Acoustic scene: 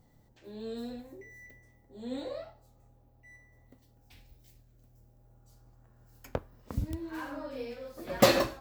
kitchen